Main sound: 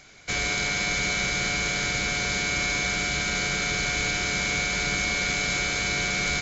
pump